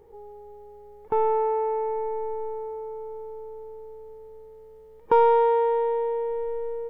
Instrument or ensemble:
electric guitar